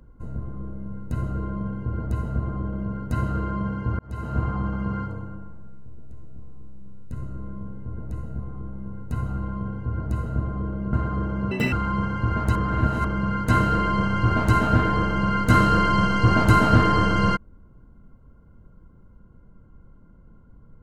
Futuristic High Tension
Intended for use in association with a film's soundtrack to aid in the creation of a sense of tension for the scenes in which it is used.
Created using a music notation software called Musescore. Edited using Mixcraft 5.
Synth, Tension, Music-Beds